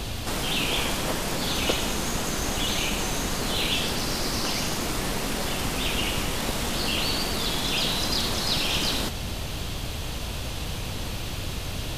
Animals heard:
Black-and-white Warbler, Black-throated Blue Warbler, Eastern Wood pewee, Ovenbird, Red-eyed Vireo